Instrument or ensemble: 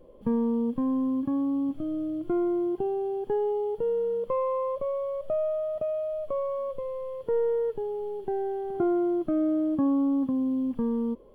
electric guitar